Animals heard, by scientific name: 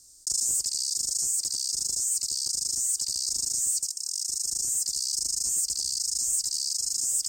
Amphipsalta zelandica